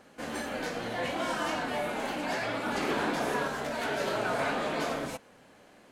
This recording is done with the roalnd R-26 on a trip to barcelona chirstmas 2013.